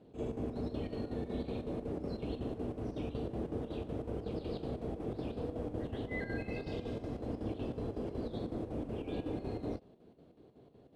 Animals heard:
Eastern Wood-Pewee, Red-eyed Vireo, Wood Thrush